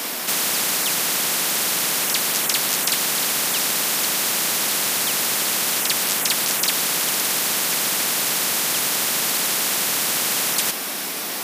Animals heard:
Gray-backed Camaroptera, Scarlet-chested Sunbird